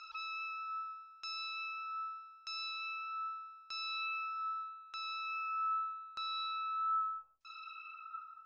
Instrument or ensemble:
oboe